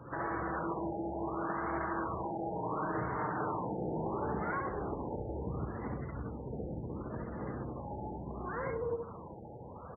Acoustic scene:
residential area